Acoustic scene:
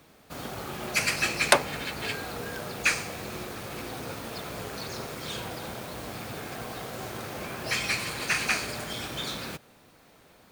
park